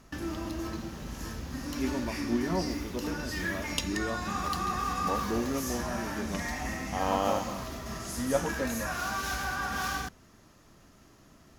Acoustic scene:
restaurant